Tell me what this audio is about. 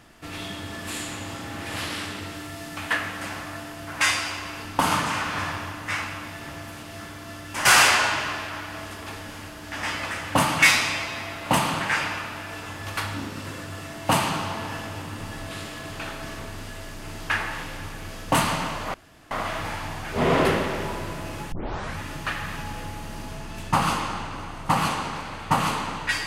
110816-hall ambience in hilden
16.08.2011: seventeenth day of ethnographic research about truck drivers culture. Hilden in Germany. Loading hall ambience.
ambience, bang, beat, field-recording, noise, rattle, steel, swoosh, vibration